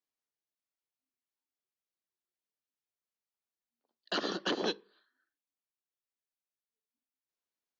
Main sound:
cough